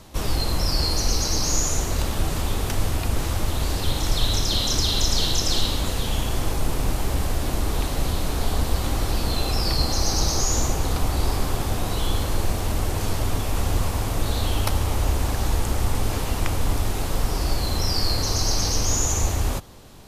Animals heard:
Black-throated Blue Warbler, Eastern Wood pewee, Ovenbird, Red-eyed Vireo